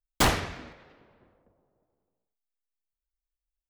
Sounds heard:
gunshot and gunfire, explosion